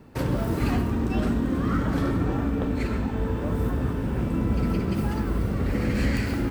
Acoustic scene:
park